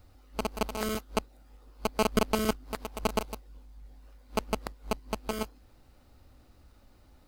GSM Noise
My phone checking for e-mails over EDGE and irritating family members.
digital, communication, interference, speakers, noise, gsm